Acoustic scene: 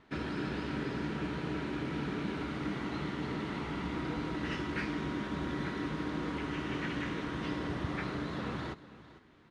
park